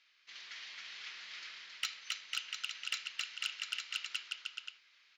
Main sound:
valve